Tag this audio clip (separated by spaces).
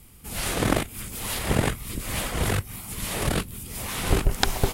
foot footstep frost ice running snow step winter